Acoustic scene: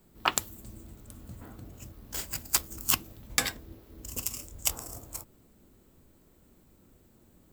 kitchen